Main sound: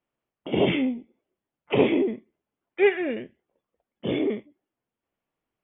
throat clearing